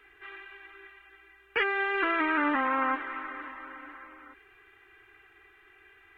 Arab flute
Arab, medium-release, no-vibrato, flute